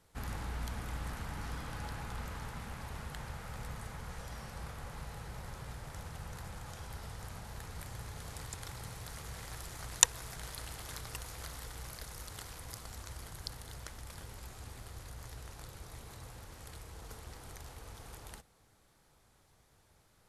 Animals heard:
Gray Catbird